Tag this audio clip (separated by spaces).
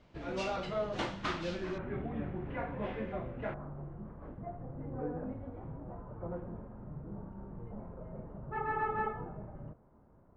cafe france lunch paris parsian